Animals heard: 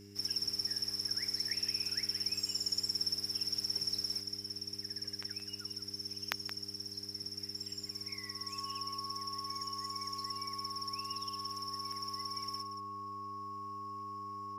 Red-cheeked Cordonbleu, Slate-colored Boubou